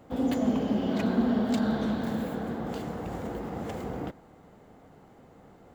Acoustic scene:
subway station